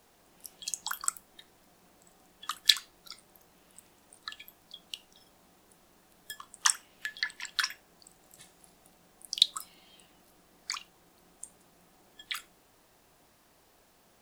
gentle spashes
Gently splashing water around in a shallow ceramic dish as if rinsing something off
Recorded on a CAD U37 microphone into Audacity. July 2018
ceramic, dish, foley, liquid, rinse, splash, splish, wash, water